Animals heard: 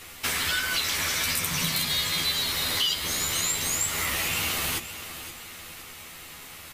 Red-cheeked Cordonbleu